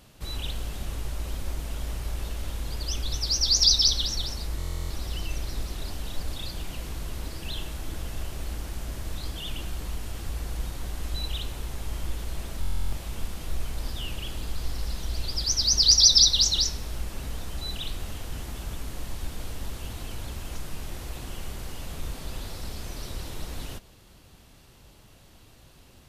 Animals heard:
Chestnut-sided Warbler, Magnolia Warbler, Mourning Warbler, Northern Parula, Red-eyed Vireo